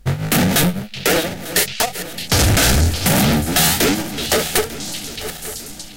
MOV.Beat 1
Computer beat created by Reason and edited in Logic 6 with a noise distortion and pitch modifier